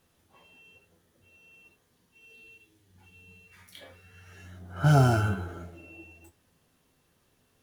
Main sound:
sigh